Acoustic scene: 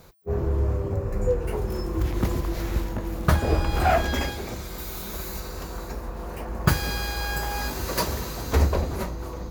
bus